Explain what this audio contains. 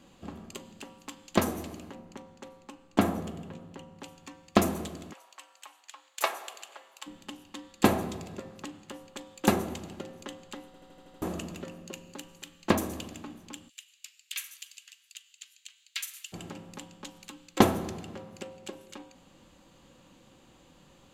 SPANISH DRUM EDIT 1a
(Additional) Music by Christopher Peifer
beat, castanets, drums, hand-drum, loop, percussion, shaky-egg, Spanish